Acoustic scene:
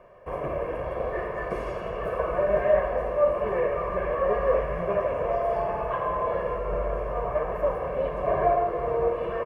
subway station